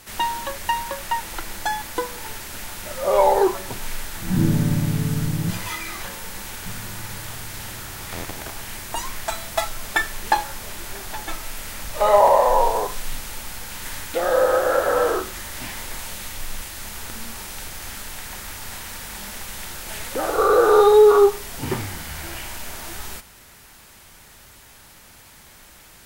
Raw recording of violin doodling recorded with the built in crappy microphones on an HP laptop.